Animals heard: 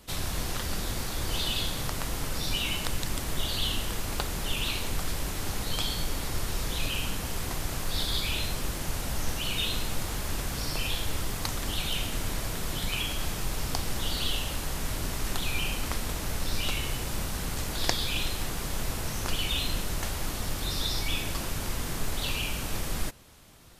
Red-eyed Vireo